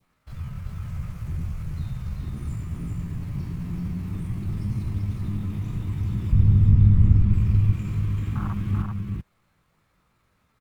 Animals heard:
Gray Catbird, Northern Cardinal, unidentified bird